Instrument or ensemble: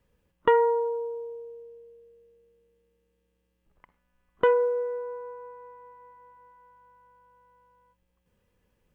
electric guitar